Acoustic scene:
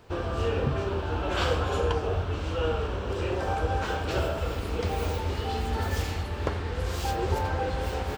restaurant